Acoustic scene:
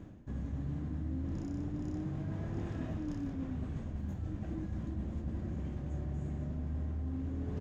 bus